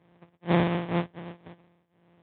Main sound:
sneeze